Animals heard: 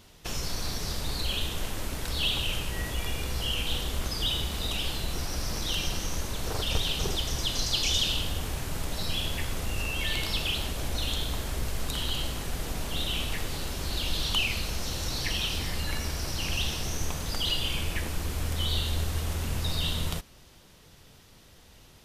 Black-throated Blue Warbler, Chestnut-sided Warbler, Ovenbird, Red-eyed Vireo, Wood Thrush